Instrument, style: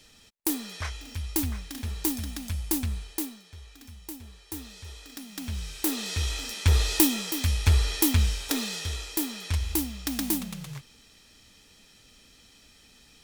drum kit, rock